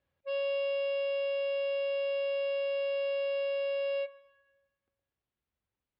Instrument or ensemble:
accordion